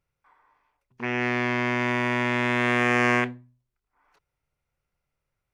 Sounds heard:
wind instrument and woodwind instrument, musical instrument, music